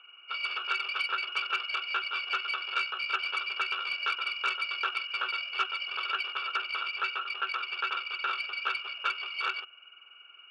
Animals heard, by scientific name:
Boana faber, Elachistocleis bicolor, Physalaemus cuvieri, Sphaenorhynchus surdus